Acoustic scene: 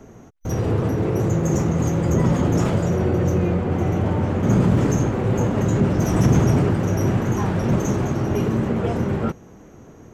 bus